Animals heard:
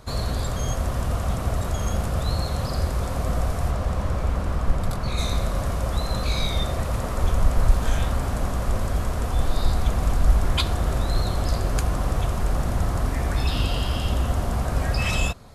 Common Grackle, Eastern Phoebe, Red-winged Blackbird, unidentified bird